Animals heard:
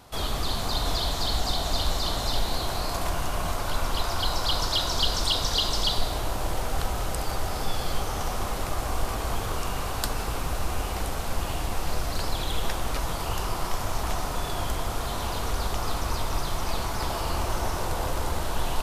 American Robin, Black-throated Blue Warbler, Blue Jay, Mourning Warbler, Ovenbird, Red-eyed Vireo